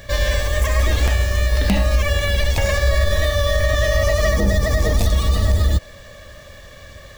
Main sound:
mosquito